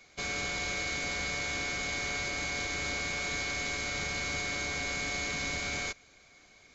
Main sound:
pump